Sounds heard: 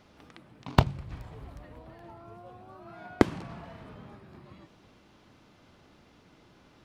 fireworks, explosion